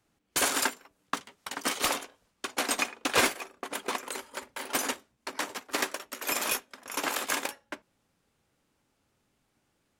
mixing glass pieces